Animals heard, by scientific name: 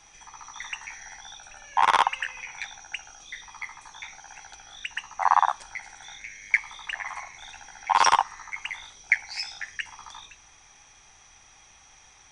Dendropsophus minutus, Leptodactylus podicipinus, Phyllomedusa sauvagii, Pithecopus azureus